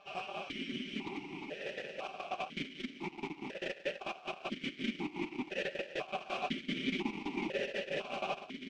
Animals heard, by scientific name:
Boana faber, Elachistocleis bicolor, Physalaemus cuvieri, Sphaenorhynchus surdus